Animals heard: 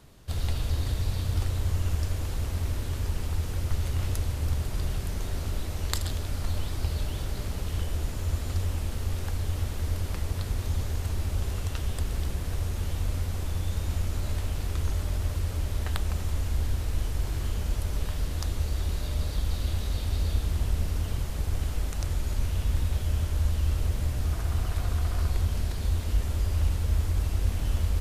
Black-capped Chickadee, Common Yellowthroat, Downy Woodpecker, Ovenbird, Red-eyed Vireo, Yellow-bellied Flycatcher